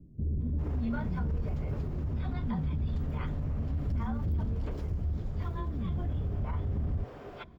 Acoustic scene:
bus